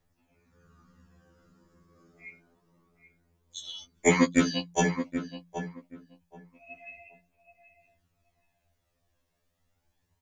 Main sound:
cough